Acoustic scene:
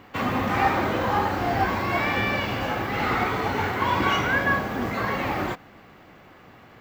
park